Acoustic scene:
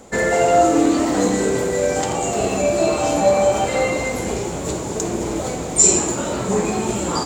subway station